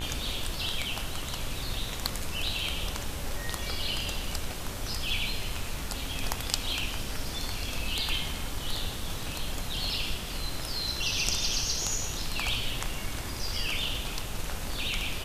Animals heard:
Black-throated Blue Warbler, Red-eyed Vireo, Wood Thrush